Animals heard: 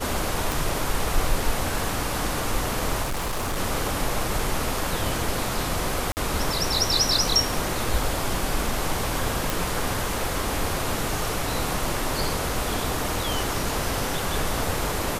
Dusky Flycatcher, MacGillivray's Warbler